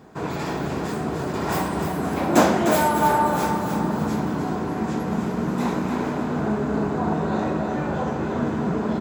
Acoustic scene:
restaurant